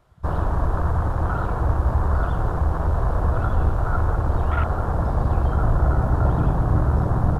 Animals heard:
American Crow, Red-eyed Vireo